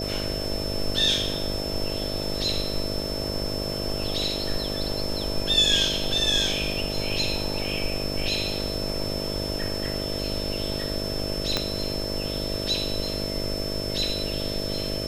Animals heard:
American Robin, Blue Jay, Common Yellowthroat, Great Crested Flycatcher, Red-eyed Vireo